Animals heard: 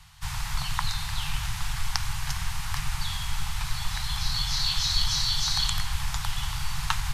Black-throated Green Warbler, Blue-headed Vireo, Ovenbird